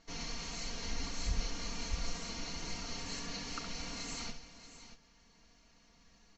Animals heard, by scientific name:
Cicadatra atra